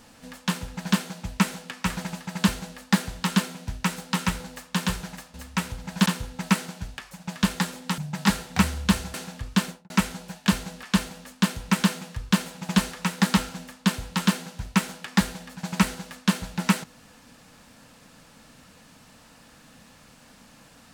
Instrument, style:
drum kit, neworleans